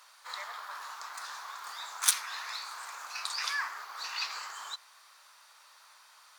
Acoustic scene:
park